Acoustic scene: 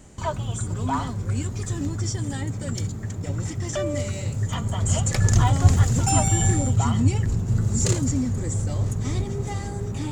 car